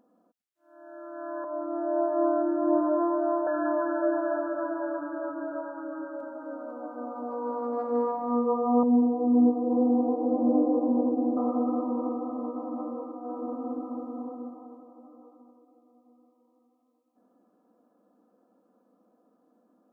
voices ew54b
Strange discordant voices. Part of my Atmospheres and Soundscapes 2 pack which consists of sounds designed for use in music projects or as backgrounds intros and soundscapes for film and games.
ambience, music, cinematic, atmosphere, electronic, voice, strange, processed, dark